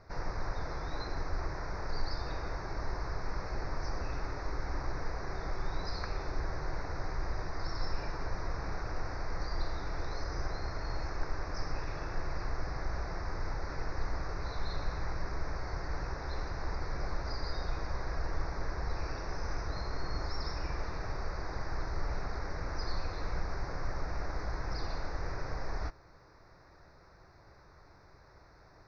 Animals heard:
Black-throated Green Warbler, Eastern Wood pewee, Red-eyed Vireo